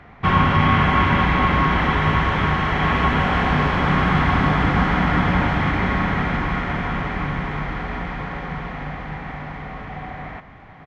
Cave Dungeon Secret Temle
Ambient, Atmosphere, Cave, Chill, Cinematic, Dark, Design, Drone, Dungeon, Fantasy, Field-recording, Film, Free, Horror, Movie, Relax, Scary, SFX, Slow, Sound, Soundscape, Temple, Travel, Water